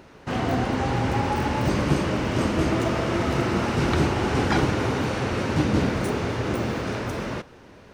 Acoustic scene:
subway station